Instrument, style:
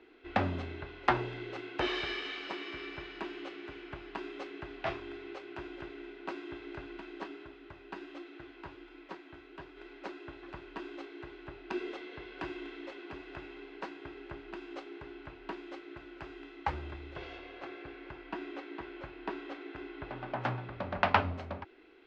drum kit, latin